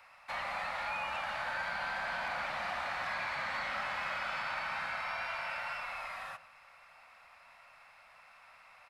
For my 666th upload, here's something rather chilling - several hundreds of people screaming. Created by stitching together nearly 200 of my own recordings of roller coaster screams at Disney's "Expedition Everest". I took the result and pasted it in reverse for added discomfort. Reduced frequencies below 500Hz due to the roller coaster rumbling. A lot of unfortunate cicada clutter in the higher ends, but should probably blend well with other screaming sounds.
An example of how you might credit is by putting this in the description/credits:
And for more awesome sounds, do please check out my sound libraries or SFX store.
The sound was recorded using a "Zoom H1 recorder".
Originally recorded on 9th and 10th August 2017, and edited together in Audacity on 15th March 2018.